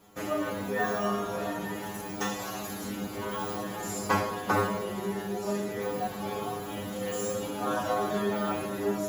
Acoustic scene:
cafe